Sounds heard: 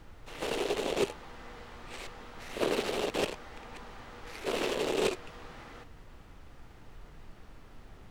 domestic sounds and home sounds